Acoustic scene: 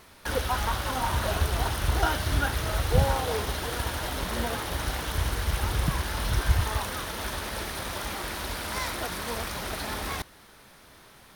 park